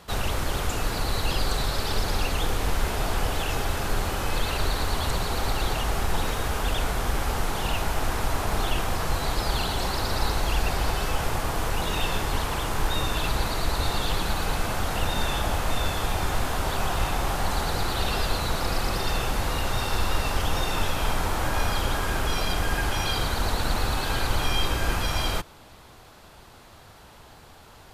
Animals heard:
Black-throated Blue Warbler, Blue Jay, Dark-eyed Junco, Red-eyed Vireo